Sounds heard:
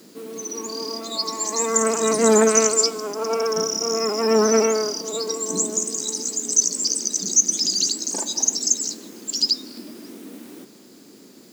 bird, insect, wild animals, animal